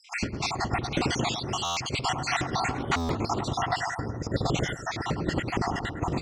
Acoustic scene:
elevator